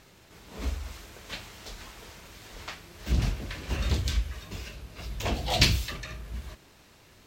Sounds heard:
footsteps, wardrobe drawer open close